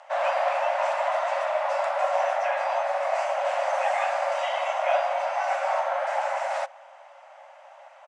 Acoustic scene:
subway station